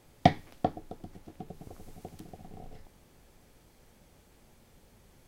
This is from a library of sounds I call "PET Sounds", after the plastic material PET that's mainly used for water bottles. This library contains various sounds/loops created by using waste plastic in an attempt to give this noxious material at least some useful purpose by acoustically "upcycling" it.